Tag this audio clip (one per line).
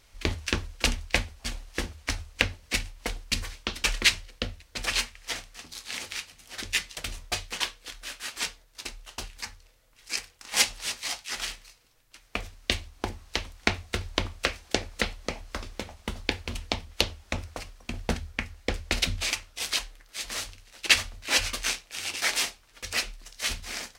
feet
foot
footsteps
gravel
outside
shoe
shuffle
steps
street
walk
walking